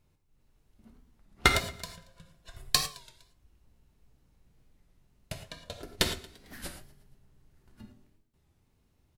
Opening & closing cookie jar (metal)
A cookie jar being opened and closed. Sadly, it was empty.
jar, Cookiejar, foley, close, open, cookie, opening, closing, metal, box